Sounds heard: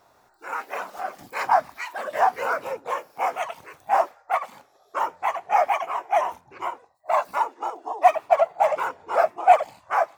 bark, dog, domestic animals and pets, animal